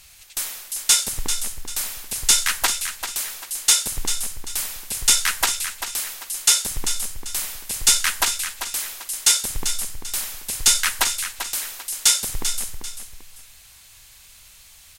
86/172bpm .. some hats and airy stuff in a loop.